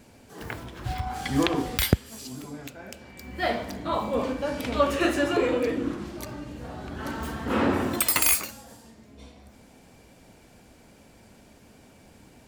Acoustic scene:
restaurant